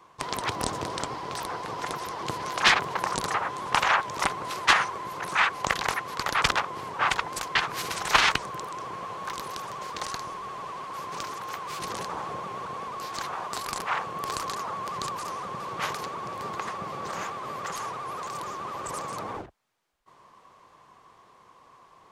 Tape FastForward
Sound of c-tape played while rewind.
c-tape, fast-foward, casette, tape